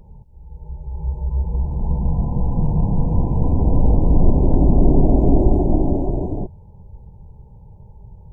Spaceship Flyby 4
The queer spacecraft soars through deep space, its engines rumbling. If this describes your sound needs you've found the perfect sound! Could also pass as a ambient effect. Made by paulstreching my voice in Audacity. I always appreciate seeing what you make with my stuff, so be sure do drop me a link! Make sure to comment or rate if you found this sound helpful!
alien, aliens, engine, engines, fi, fiction, fly-by, flyby, future, futuristic, outer-space, sci, science, science-fiction, sci-fi, scifi, space, spaceship, starship, ufo